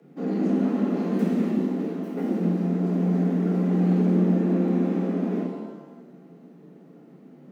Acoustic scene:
bus